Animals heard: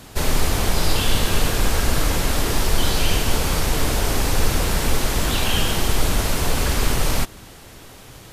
Red-eyed Vireo